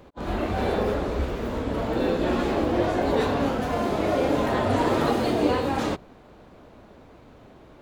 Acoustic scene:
cafe